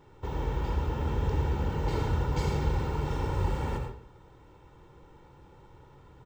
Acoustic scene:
residential area